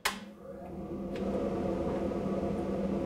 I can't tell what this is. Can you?
Fume extractor - Suomen puhallintehdas oy - Start run
Fume extractor being started.
metalwork, fume, 80bpm, vacuum, 1bar, tools, suction, field-recording